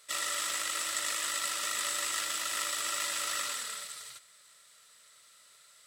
Hedge Trimmers Run
electric, industrial, machine